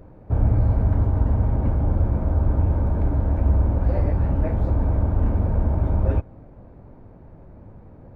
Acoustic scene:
bus